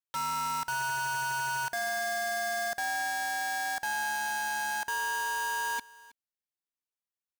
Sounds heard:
telephone, alarm